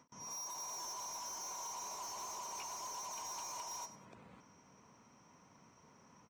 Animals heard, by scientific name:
Psaltoda plaga